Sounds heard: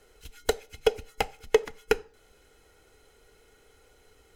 dishes and pots and pans, domestic sounds and home sounds